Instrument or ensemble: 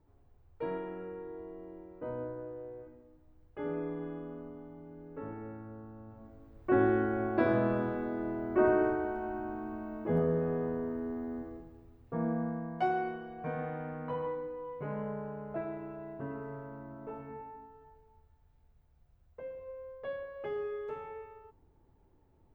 solo piano